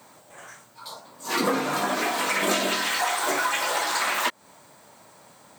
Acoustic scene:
restroom